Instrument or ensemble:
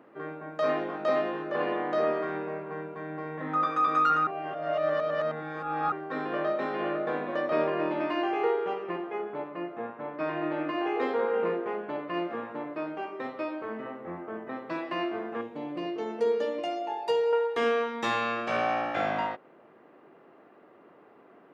solo piano